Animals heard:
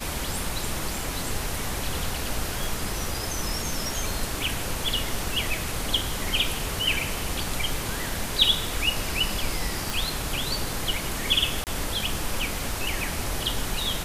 Black-headed Grosbeak, Hermit Warbler, Orange-crowned Warbler